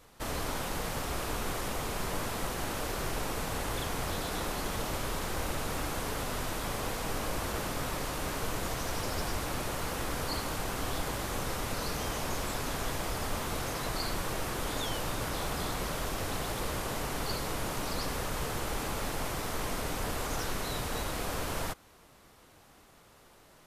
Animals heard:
Dusky Flycatcher, Fox Sparrow, Mountain Chickadee